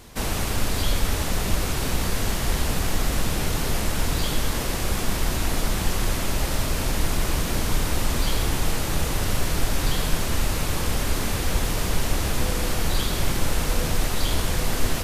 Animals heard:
Yellow-bellied Flycatcher